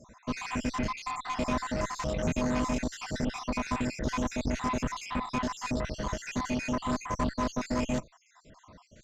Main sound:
slide rail